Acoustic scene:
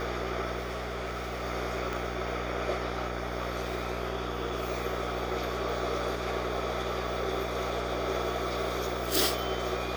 bus